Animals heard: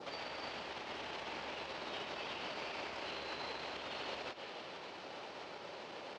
Black-throated Green Warbler, Winter Wren